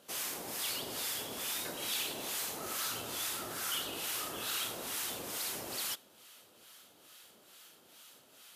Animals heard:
American Crow, Eastern Wood pewee, Ovenbird, Red-eyed Vireo